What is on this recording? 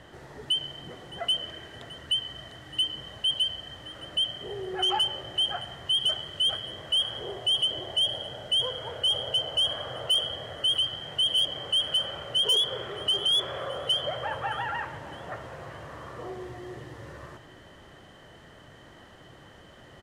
Recording made at 11:30 at night on the edge of a pond near a deep forest....of course the spring peepers are chorusing, but then, from farther away, but definately still audible, some coyotes start calling out. Wonderful night-ambience. Enjoy